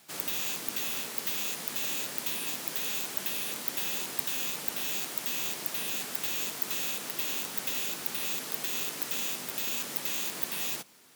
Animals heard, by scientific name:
Isophya kraussii